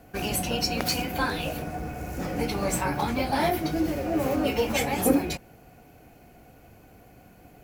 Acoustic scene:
subway